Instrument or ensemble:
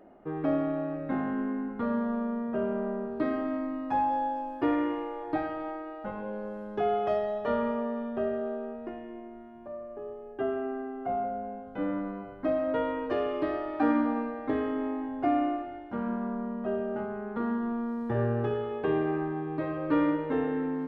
solo piano